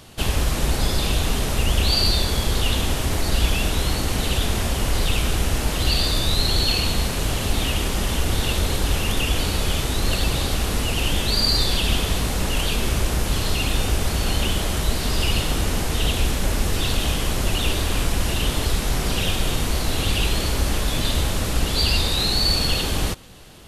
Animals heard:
Eastern Wood-Pewee, Red-eyed Vireo